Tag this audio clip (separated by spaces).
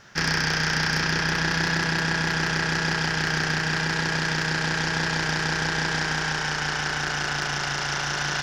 lumps music movie toolbox fragments melody bits